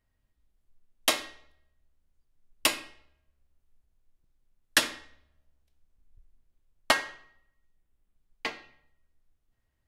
Metal surface hit
Sound made by hitting an old metal lamp with a wooden handle.
clang, hit, impact, metal, metallic, percussion, strike, ting